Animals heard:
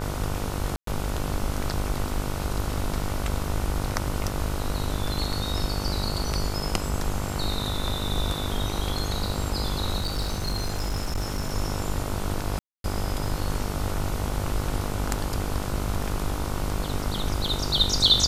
Black-throated Green Warbler, Ovenbird, Winter Wren